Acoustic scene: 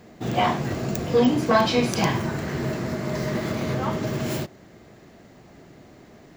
subway